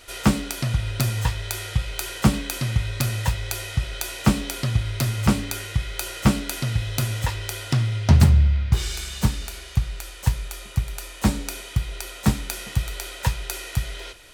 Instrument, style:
drum kit, dance